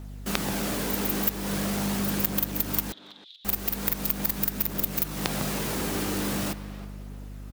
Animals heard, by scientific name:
Sepiana sepium